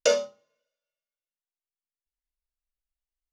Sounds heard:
cowbell, bell